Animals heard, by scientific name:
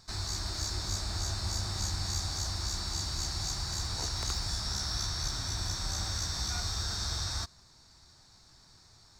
Megatibicen pronotalis